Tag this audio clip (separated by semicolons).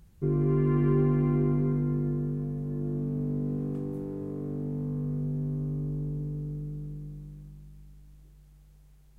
wave; ambience; meditation; pump